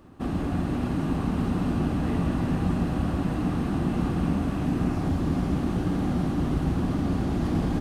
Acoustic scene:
subway